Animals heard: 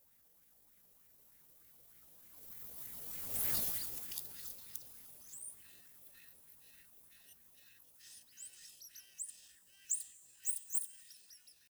Egyptian Goose